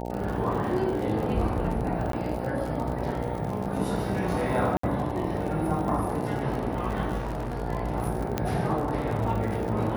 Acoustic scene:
cafe